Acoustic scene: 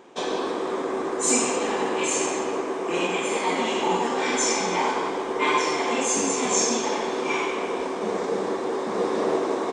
subway station